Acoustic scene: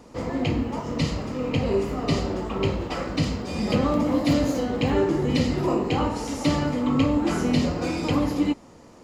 cafe